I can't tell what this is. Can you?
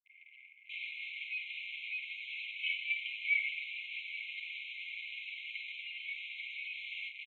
electronic generated voices and ambience sounds
electronic algorithmic sonic objects
sonic-object, electronic-voices